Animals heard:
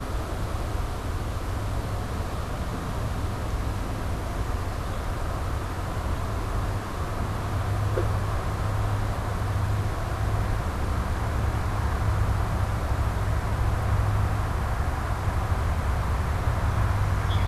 Red-winged Blackbird